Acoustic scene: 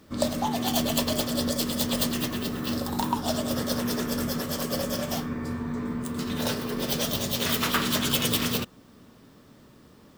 restroom